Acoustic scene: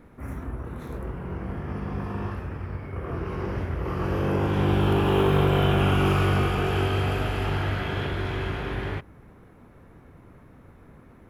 street